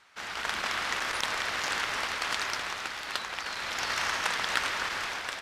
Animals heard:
Black-throated Blue Warbler